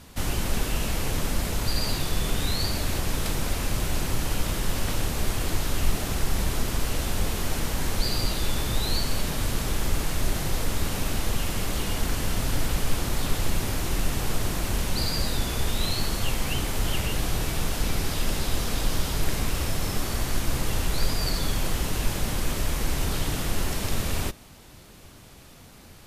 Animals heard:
Black-throated Green Warbler, Eastern Wood pewee, Red-eyed Vireo, Scarlet Tanager